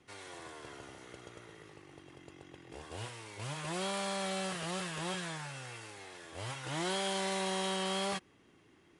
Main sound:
chainsaw